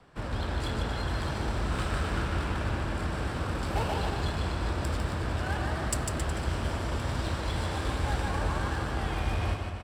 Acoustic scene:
park